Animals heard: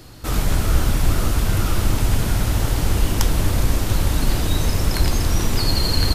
American Crow, Winter Wren